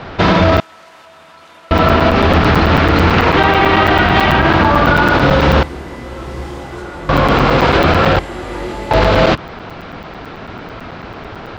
The streets of Cairo